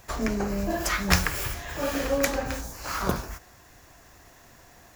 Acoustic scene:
crowded indoor